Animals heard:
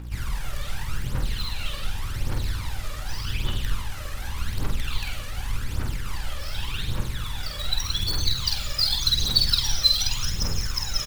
Ovenbird, Red-eyed Vireo, Winter Wren